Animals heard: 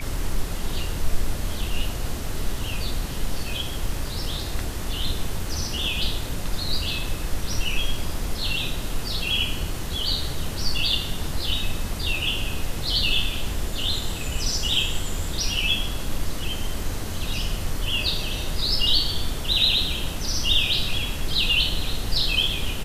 Black-and-white Warbler, Red-eyed Vireo